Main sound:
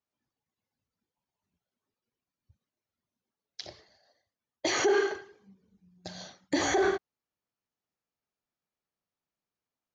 cough